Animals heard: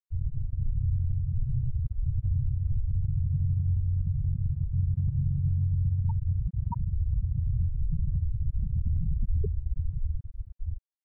Gray Catbird